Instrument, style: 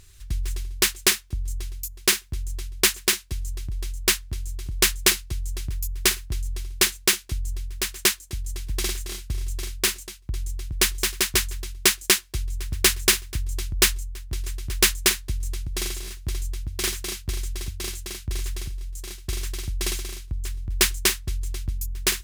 drum kit, latin